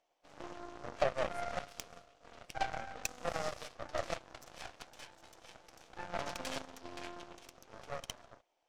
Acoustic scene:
restaurant